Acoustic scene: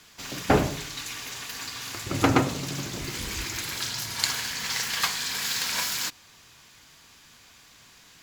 kitchen